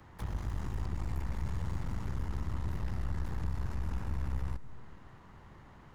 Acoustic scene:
street